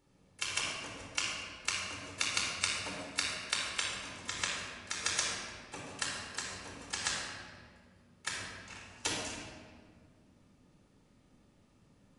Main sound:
bell